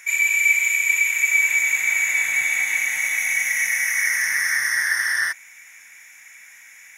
scary haunted scream voice
Just a little thing, a scream backwards and edited.
Please ask me via mail for Use.